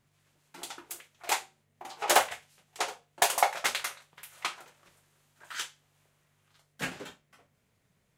CRUSHING BEER CANS
Beer cans being crushed underfoot and put in recycling bin
crackle, crunch